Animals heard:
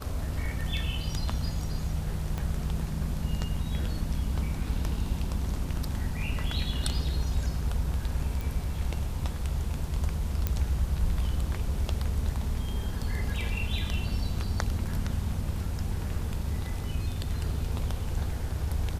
Hermit Thrush, Red-winged Blackbird, Swainson's Thrush